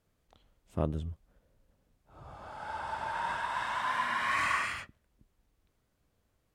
Rode microphone, evil soul
evil, ghost, paranormal